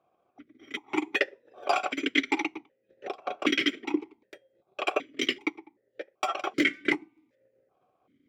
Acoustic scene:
kitchen